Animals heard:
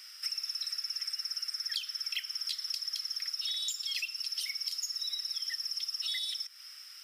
Fork-tailed Drongo